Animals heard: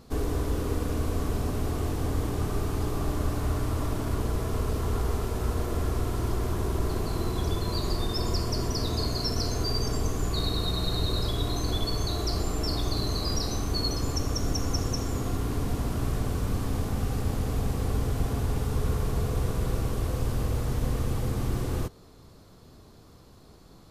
Winter Wren